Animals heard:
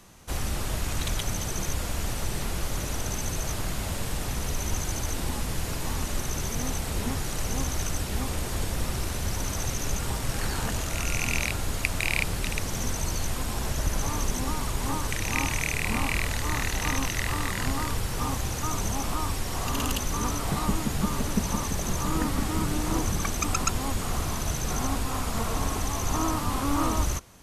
Egyptian Goose